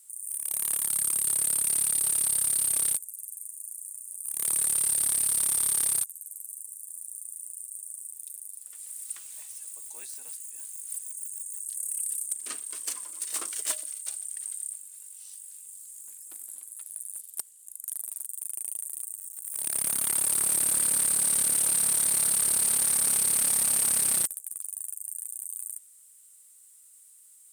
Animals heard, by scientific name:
Gampsocleis glabra